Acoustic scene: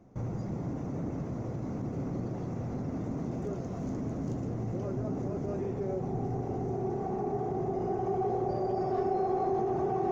subway